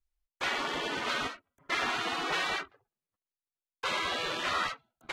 EMshapes2distchopgtr
chords, distorted-guitar, emajor-shapes, guitar, guitar-chords